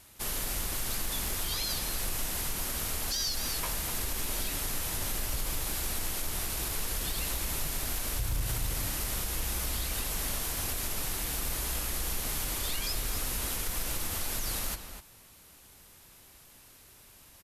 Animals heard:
Hawaii Amakihi, House Finch